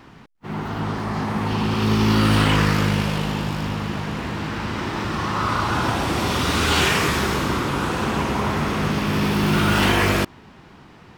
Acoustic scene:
street